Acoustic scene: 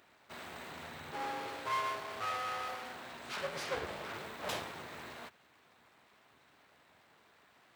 elevator